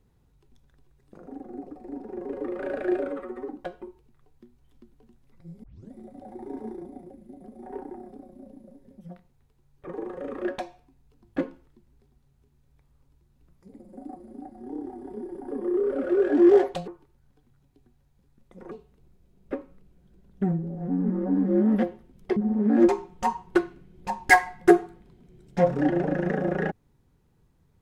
AltFloete GeraeuschMix
noise made with air pressure into open alt flute (without mouth piece)